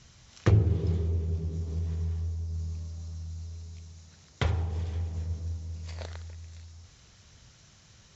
Percussion on an Old Empty Oil Drum
Hitting an old, empty oil drum lost in some old woods in various ways (on my palm, knuckle, with a stick, etc) to make different deep bass noises. Natural reverb since it was in a large open space.
big, drum, hit, metal, reverb, wood